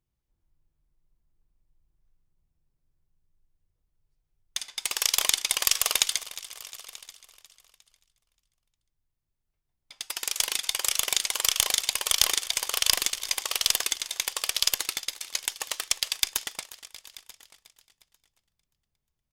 An early 1900's ratcheting noisemaker - huge thing, about a foot long! Being played here in bursts of varying lengths. Recorded with a Neumann TL103 through a MOTU 828MkII.
1920s, toy, 1930s, ratchet, clack, click